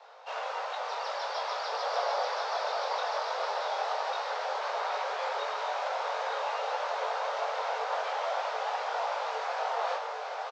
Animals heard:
Red-winged Blackbird, Swamp Sparrow